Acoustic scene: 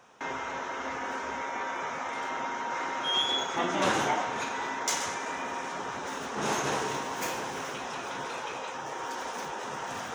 subway station